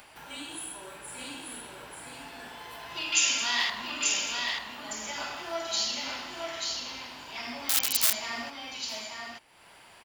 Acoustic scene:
subway station